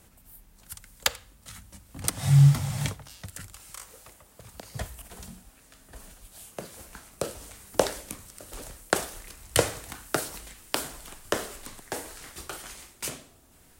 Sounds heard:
footsteps